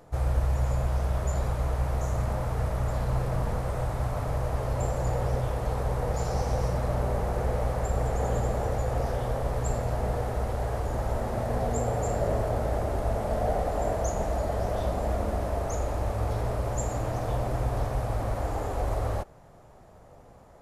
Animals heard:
Black-capped Chickadee